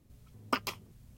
hit cartoon
transition between two clips